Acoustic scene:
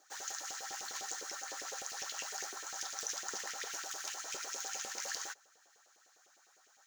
restroom